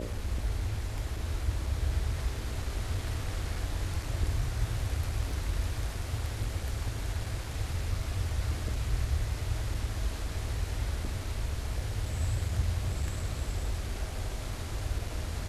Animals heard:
Cedar Waxwing